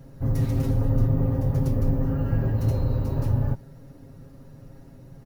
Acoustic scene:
bus